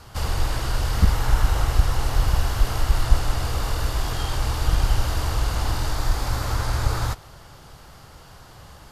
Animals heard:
Blue Jay